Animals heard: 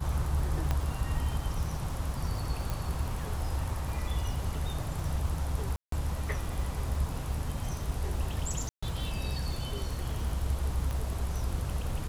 Black-capped Chickadee, Eastern Kingbird, Red-winged Blackbird, Wood Thrush